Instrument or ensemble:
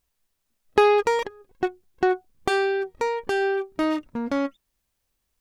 acoustic guitar